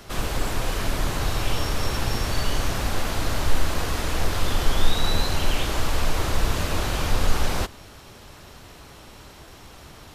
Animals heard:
Black-throated Green Warbler, Eastern Wood pewee